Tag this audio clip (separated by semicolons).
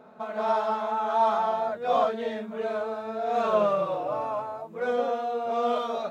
amazon; brasil; brazil; caiapo; chant; field-recording; indian; indio; kayapo; male-voices; music; native-indian; rainforest; ritual; tribal; tribe; tribo; voice; warrior